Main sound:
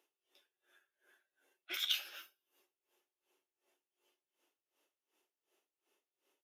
sneeze